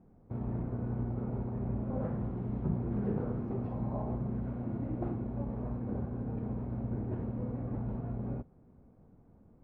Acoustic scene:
crowded indoor